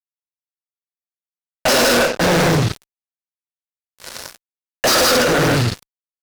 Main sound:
cough